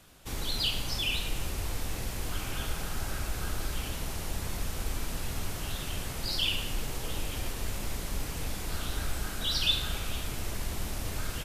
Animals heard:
American Crow, Red-eyed Vireo